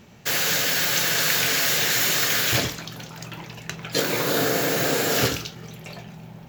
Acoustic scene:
restroom